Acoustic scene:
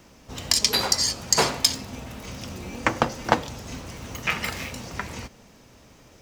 restaurant